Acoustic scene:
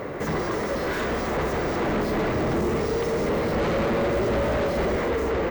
bus